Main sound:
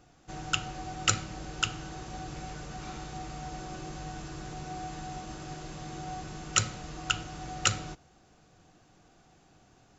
valve